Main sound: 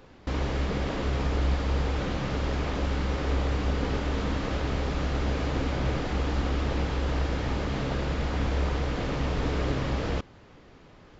fan